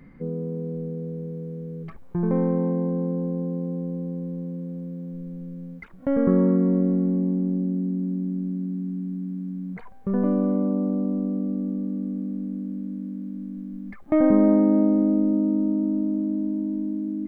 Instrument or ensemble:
electric guitar